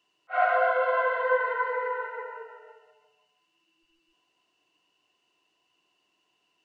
32930 Seagul 01 stretch 03
This is a stretched seagul cry that we have used in our collab piece.
It sounds like a pad with haunting vocal characteristics.
Stretched with Paulstretch. I seem to recall that the stretch parameter was something like 50-100 times.
Seagul sound came from here: